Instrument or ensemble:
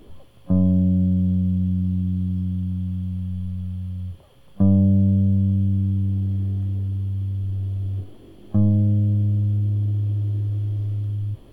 electric guitar